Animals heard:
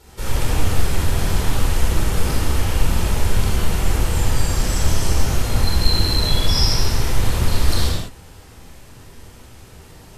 Black-throated Blue Warbler, Black-throated Green Warbler, Blackburnian Warbler, Ovenbird